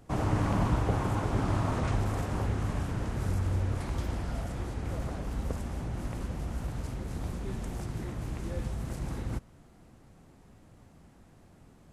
Passing people on the way from the garage to the office.